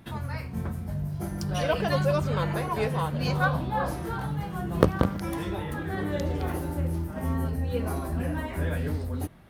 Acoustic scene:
crowded indoor